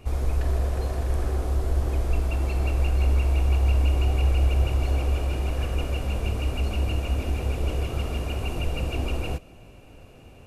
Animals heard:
Northern Flicker